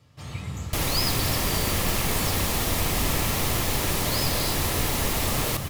SpringEarlyMorningBirdsTWOCreekHabitatApril10th2013
This time of year is very vibrant in the woods of southern Illinois...this chorus of warblers and other similar songbirds, was recorded using my H4N recorder and the built-in microphones.
Enjoy the natural soundscape!
forest, field-recording, birds, woods